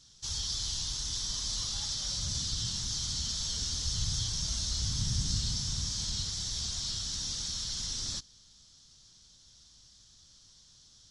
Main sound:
thunder